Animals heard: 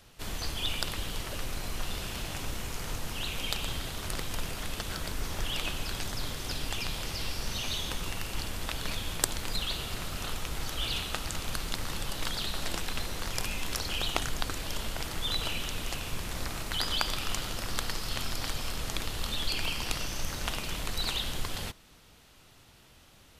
Black-throated Blue Warbler, Eastern Wood pewee, Ovenbird, Red-eyed Vireo